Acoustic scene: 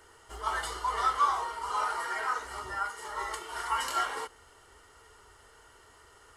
crowded indoor